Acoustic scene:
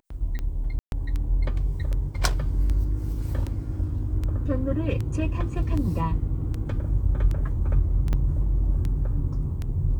car